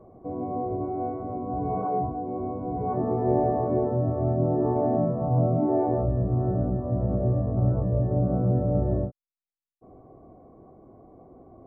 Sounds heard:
organ, keyboard (musical), musical instrument, music